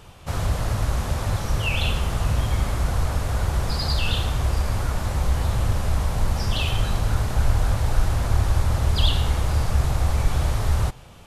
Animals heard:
Red-eyed Vireo